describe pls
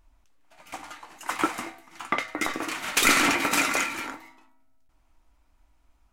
Aluminium Cans Tipped
A stereo recording of aluminium beer cans being tipped on a carpeted floor ready to be crushed by feet. Rode NT4 > FEL battery pre-amp > Zoom H2 line in.
aluminium, beer-cans, cans, crash, falling, metallic, stereo, tinnies, tipped, tubes, xy